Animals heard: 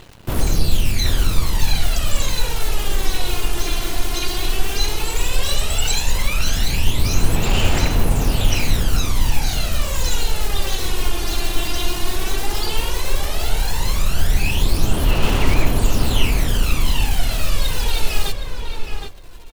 American Robin, Black-capped Chickadee, Eastern Wood pewee, Ovenbird, Red-eyed Vireo